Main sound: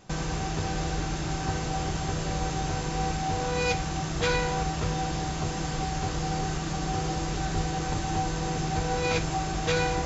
slide rail